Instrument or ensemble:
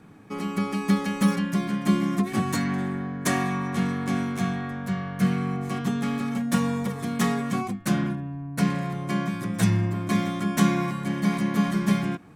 acoustic guitar